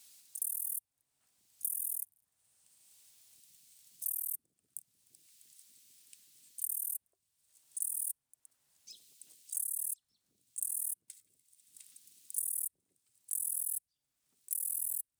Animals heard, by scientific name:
Eugaster guyoni